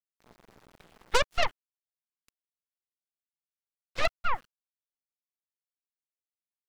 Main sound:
sneeze